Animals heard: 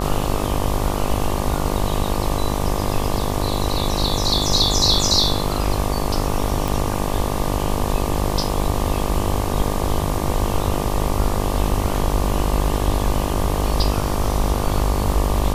American Crow, American Robin, Black-throated Green Warbler, Ovenbird, Red-eyed Vireo, Winter Wren